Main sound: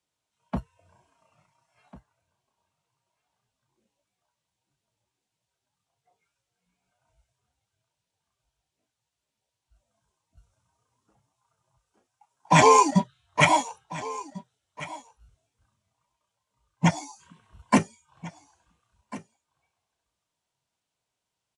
cough